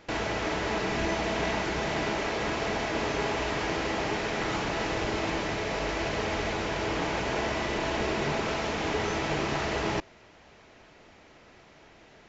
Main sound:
fan